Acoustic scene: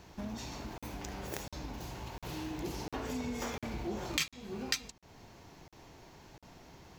restaurant